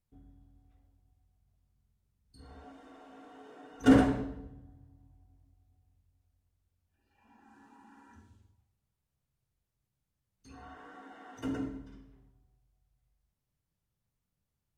Water Hammer 01
Short water hammer from my kitchen sink. Mic was placed under the bathroom sink to give a distant perspective.
CAD E100S > Marantz PMD661.